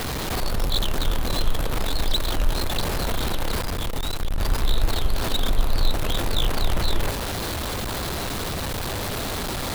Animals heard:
Eurasian Skylark